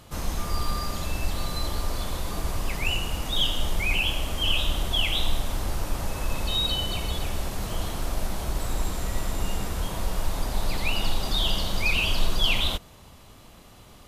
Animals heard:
Black-capped Chickadee, Black-throated Green Warbler, Hermit Thrush, Ovenbird, Scarlet Tanager